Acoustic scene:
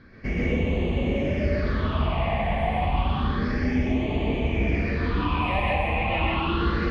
subway station